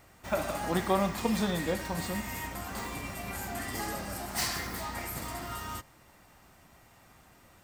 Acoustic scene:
restaurant